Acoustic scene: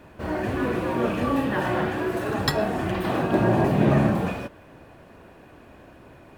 crowded indoor